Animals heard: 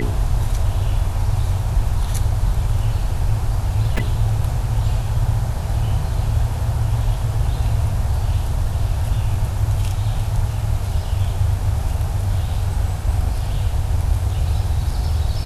Common Yellowthroat